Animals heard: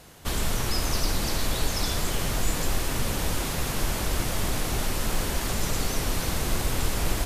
Canada Warbler